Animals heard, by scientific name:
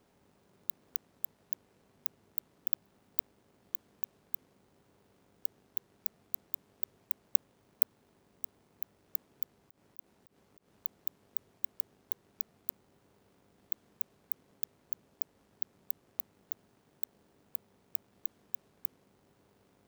Cyrtaspis scutata